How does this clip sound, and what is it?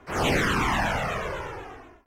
Sounds like a jet or rocket bypassing superfast !
If you enjoyed the sound, please STAR, COMMENT, SPREAD THE WORD!🗣 It really helps!